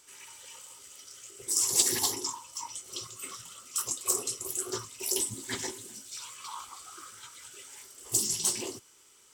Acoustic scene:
kitchen